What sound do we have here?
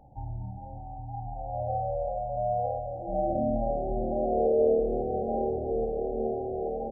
In the Deep Blue Sea
A quiet ambient soundscape with a feeling of drifting underwater as indistinct shapes float by.